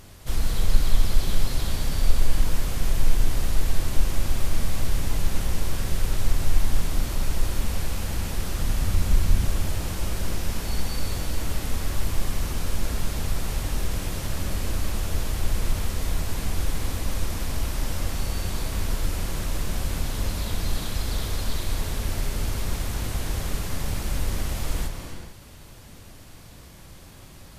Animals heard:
Black-throated Green Warbler, Ovenbird